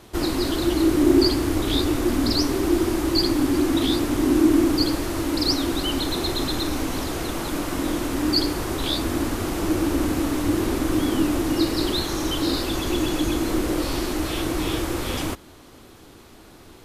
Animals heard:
Dusky Flycatcher, Fox Sparrow, Green-tailed Towhee, Steller's Jay